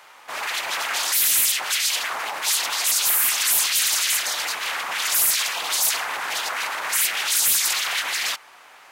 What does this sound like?
This sample is part of the “Wind” sample pack. Created using Reaktor from Native Instruments. Almost only higher frequencies. Very short and quick wind bursts. Could be a swarm of robotic insects.
ambient, drone, reaktor, soundscape, wind